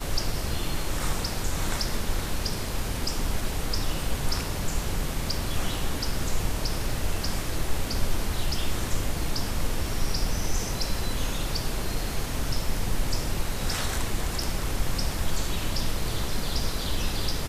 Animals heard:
Black-throated Green Warbler, Ovenbird